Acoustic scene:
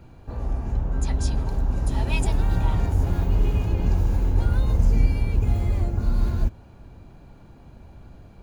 car